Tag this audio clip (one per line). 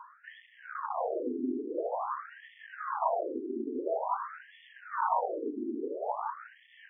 Amsterdam
binaural
binaurals
crowd
crowd-ambience
crowd-noise
Day
Dutch
feast
field-recording
holiday
king
kings-day
kingsday
Koningsdag
music
national-feast
noise
outdoors
queen
queensday
stereo
the-Netherlands
voices
Willem-Alexander